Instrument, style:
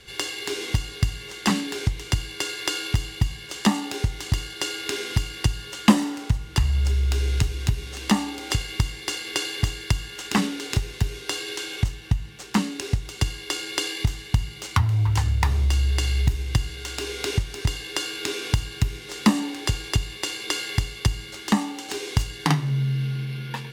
drum kit, latin